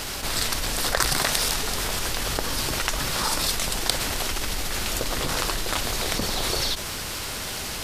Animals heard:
Ovenbird